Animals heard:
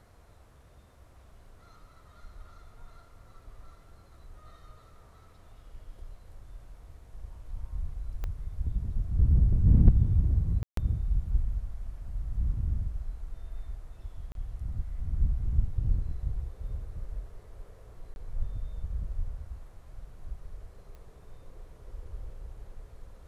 Black-capped Chickadee, Canada Goose